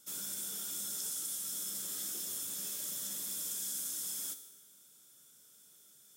Pastilla Efervescente Effervescent Pill
This is a effervescent Pill dissolving in water.